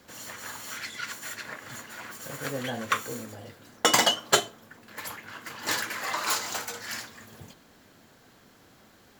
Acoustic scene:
kitchen